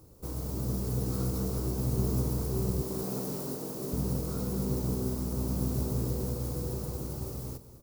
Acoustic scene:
elevator